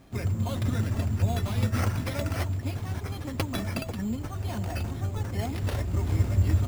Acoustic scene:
car